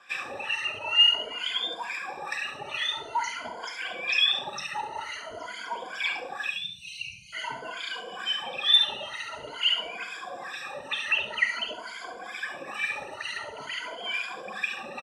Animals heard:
African Thrush, Blue-naped Mousebird, Sulphur-breasted Bushshrike